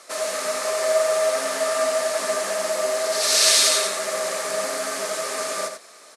Ambient Foley - Garage Like
Ambient foley, recorded myself playing the piano on an old 80s cassette recorder... stretched it and ran it through a convolution reverb.
This is the result, almost sounds like the intro to a Burial track.
Would work great in ambient music.
ambient, burial, foley, garage, pad